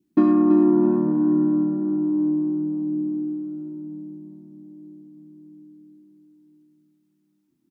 pad short 001
Bell-like little pad.
short, melodic, futuristic, bell, pad, sweep